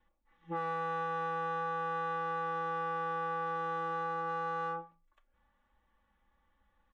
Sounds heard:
wind instrument and woodwind instrument, musical instrument, music